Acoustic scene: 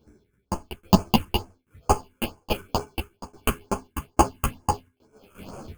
kitchen